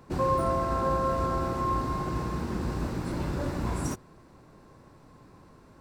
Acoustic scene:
subway